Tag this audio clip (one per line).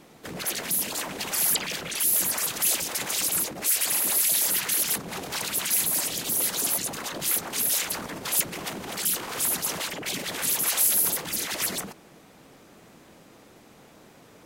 ambient
drone
reaktor
soundscape
wind